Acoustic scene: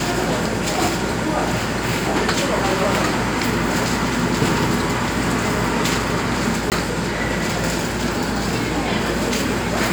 cafe